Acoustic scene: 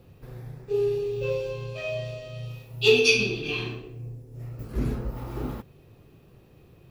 elevator